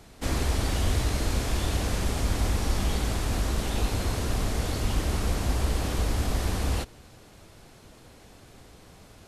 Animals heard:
Eastern Wood-Pewee, Red-eyed Vireo